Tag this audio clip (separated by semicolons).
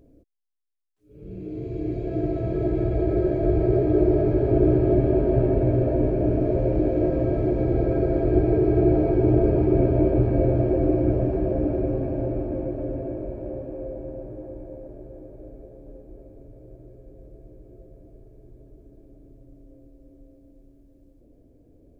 Ambient; Drone; Soundscape; Space